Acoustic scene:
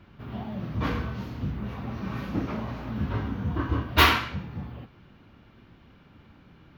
cafe